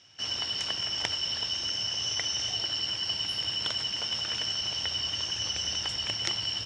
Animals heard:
White-eared Ground-Sparrow